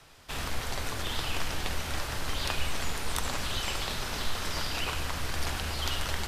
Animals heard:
Blackburnian Warbler, Ovenbird, Red-eyed Vireo